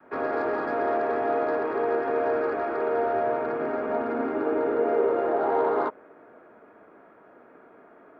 Analogue Pt1 24-1
yet another mid frequency bandpassed setting with the slow LFO of the RS3, very subtle Ringmod and modulated analog delay, working more as a chorus than delay.
ambient, prophet08, rs3, string-pad